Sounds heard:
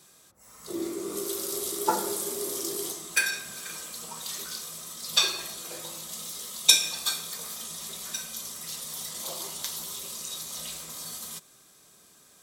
cutlery dishes, running water